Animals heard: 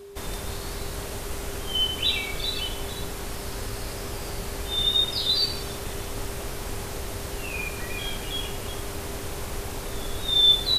Hermit Thrush